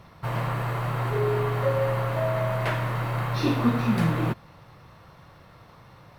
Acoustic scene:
elevator